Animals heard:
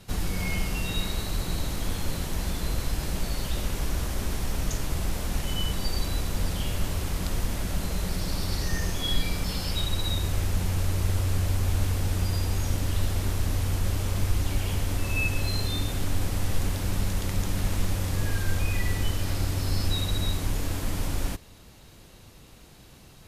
Black-throated Blue Warbler, Black-throated Green Warbler, Hermit Thrush, Winter Wren